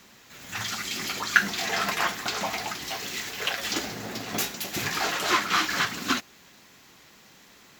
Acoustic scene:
kitchen